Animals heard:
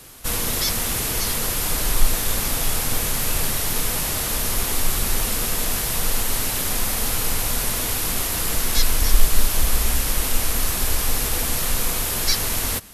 Hawaii Amakihi